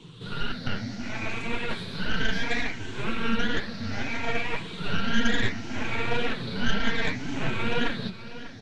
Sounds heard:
rain, frog, water, wild animals, animal